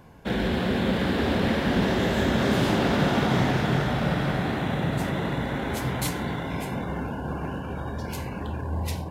street distant tram noise
Afternoon traffic ambiance hum on the street - field-recording taken from the yard/balcony in front of my door, in the distance you can hear the warning buzz from the tram and later its starting off from the tram stop nearby. Tram continues then to go from left to right channel, accompanied by some random people noise from the yard.
Brno city center, Czech Republic, Central Europe. Recorded by Huawei Prime phone, which unfortunately makes some noise filtering itself.
Recording date: 11.04.2019
tramcar, tram-stop, street, buzzer, distant, city, buzz, distance, center, czech-republic, european, hum, traffic, tramway, ripple, brno, ambiance, warning, noise, sound, czechia, hoot, afternoon, field-recording, streetcar, ambience, europe, tram, alert, city-center